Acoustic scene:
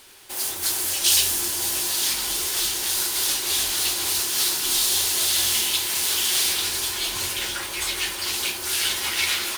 restroom